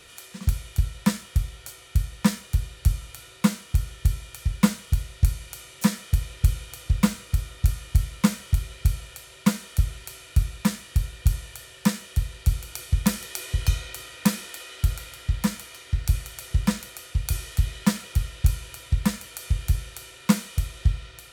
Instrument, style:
drum kit, rock